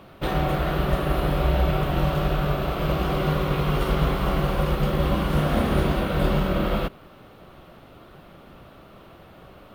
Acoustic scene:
elevator